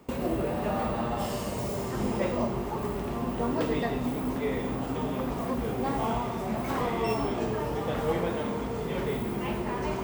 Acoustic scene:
cafe